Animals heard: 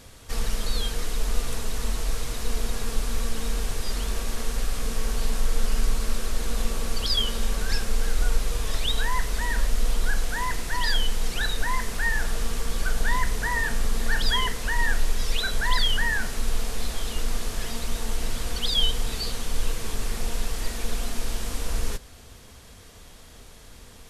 California Quail, Hawaii Amakihi